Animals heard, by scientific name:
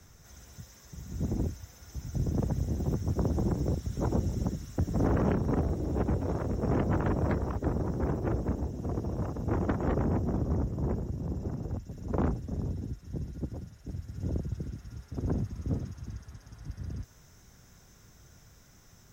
Graptopsaltria nigrofuscata